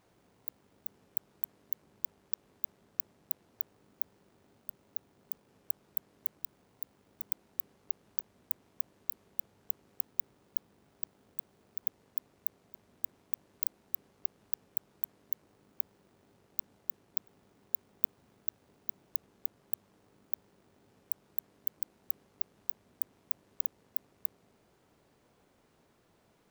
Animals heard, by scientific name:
Cyrtaspis scutata